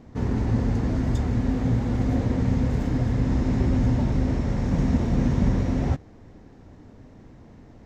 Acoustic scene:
subway